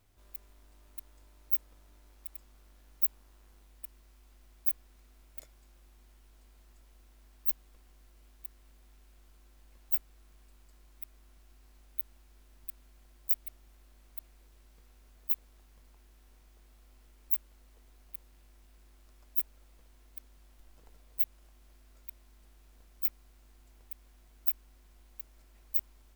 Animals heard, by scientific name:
Phaneroptera falcata